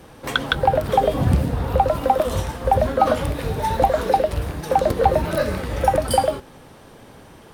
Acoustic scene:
crowded indoor